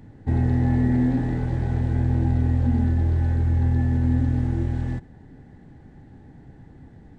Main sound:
vacuum cleaner